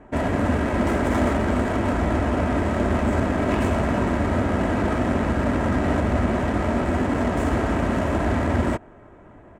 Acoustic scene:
subway station